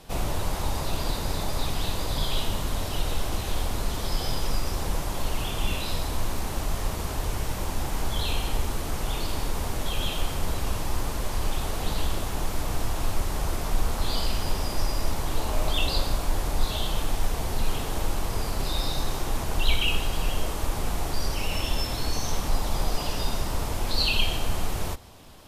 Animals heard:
Black-throated Blue Warbler, Black-throated Green Warbler, Ovenbird, Red-eyed Vireo, Yellow-rumped Warbler